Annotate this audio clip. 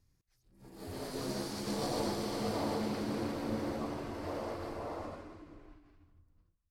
Balloon - Inflate 03
Fun with balloons :)
Recorded with a Beyerdynamic MC740 and a Zoom H6.
Balloon, Pressure